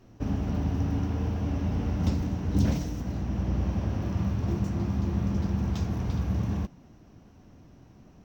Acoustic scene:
bus